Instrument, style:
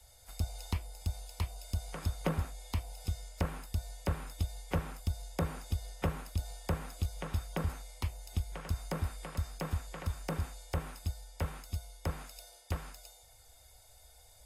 drum kit, rock